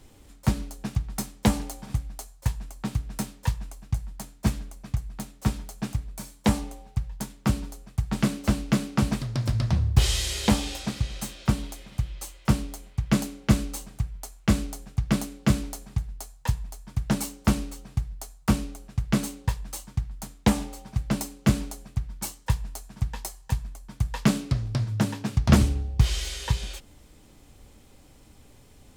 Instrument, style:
drum kit, dance